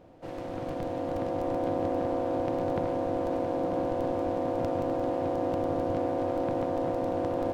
Filtered humming of my computer (whiff vinyl).